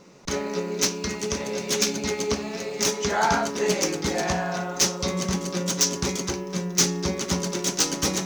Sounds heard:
acoustic guitar, guitar, human voice, plucked string instrument, musical instrument, music